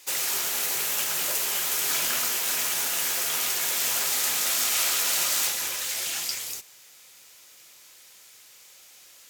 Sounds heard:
bathtub (filling or washing), domestic sounds and home sounds